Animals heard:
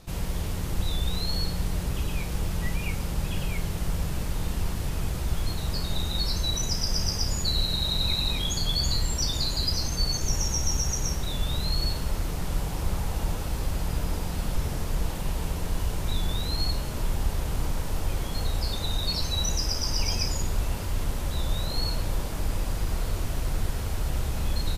American Robin, Eastern Wood pewee, Winter Wren